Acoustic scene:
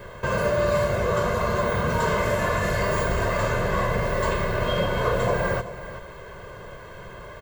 cafe